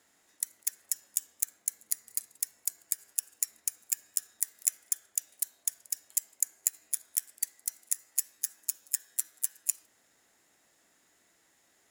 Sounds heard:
bicycle, vehicle